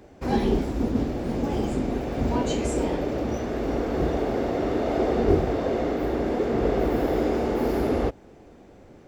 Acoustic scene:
subway